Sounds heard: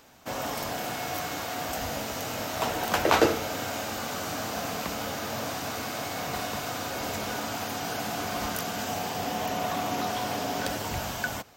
phone ringing, vacuum cleaner